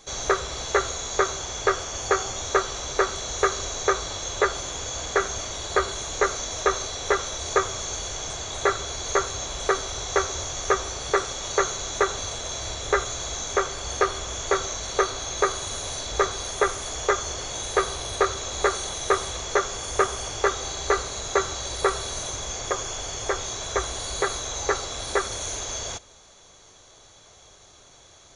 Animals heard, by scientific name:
Boana faber